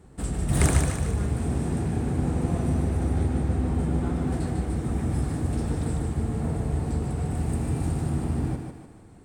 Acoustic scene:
bus